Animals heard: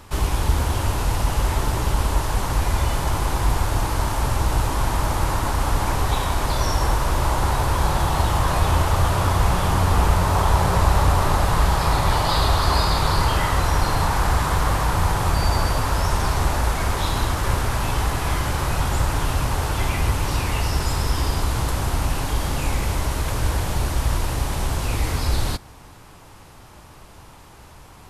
Common Yellowthroat, Gray Catbird